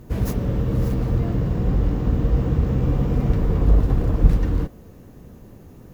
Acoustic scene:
car